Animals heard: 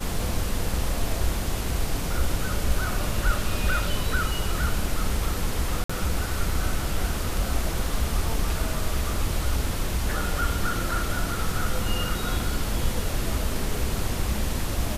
American Crow, Hermit Thrush